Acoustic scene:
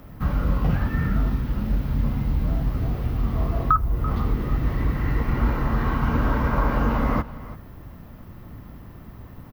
residential area